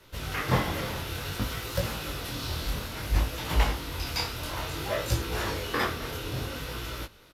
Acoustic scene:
restaurant